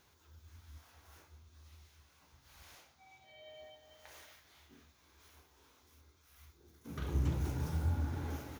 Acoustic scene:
elevator